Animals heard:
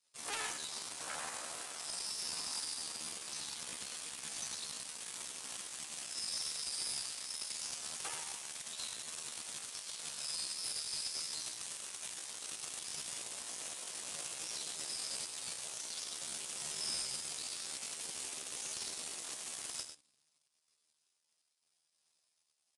Blue Jay, Red-eyed Vireo